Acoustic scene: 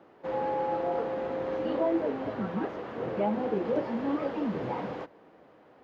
bus